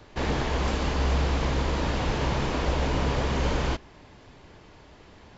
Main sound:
fan